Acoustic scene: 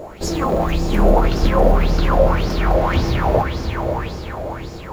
bus